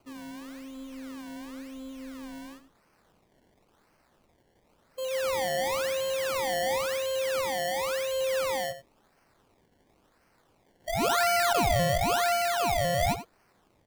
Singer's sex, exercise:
female, long tones